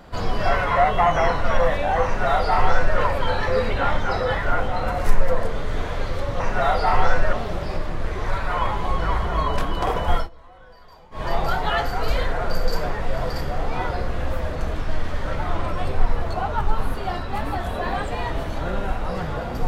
A walk in the Sunday Market with lots of people around selling all sort of stuff. Lots of People calling to sell with little traffic, parrots, coffee sellers and music changing in the background
Recorder with premium Shoeps Stereo Mic Setup into a 788 Sound Devices mixer.